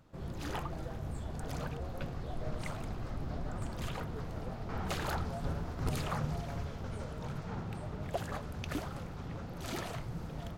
160609 08 Mirante com Banco
Nome do Arquivo: 160609_08
Longitude: - 38.96769986
Latitude: - 12.60279836
Elevação: 4 m
Local: Cás em frente ao Tiro de Guerra
Bairro: Centro
Data: 10\06\16
Hora: 10:16
Descrição: Cás Rio Enchendo
Gravador: Sony D50
Tags (palavras-chave): Cachoeira Cás Rio enchendo
Duração: 02:00
Autor: Gilmário e Wesley
rio, brasil, Cachoeira, field-recording, brazil, water, river